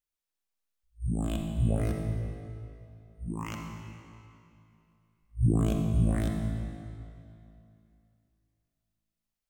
Dubstep Wobble #1
Dirty dubstep-style wobble made with Minimonsta VSTi. cheers :)
bass, delay, gritty, reverb, wobble